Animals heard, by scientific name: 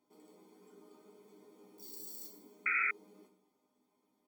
Parnassiana parnassica